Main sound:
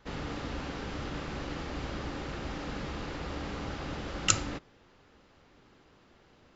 valve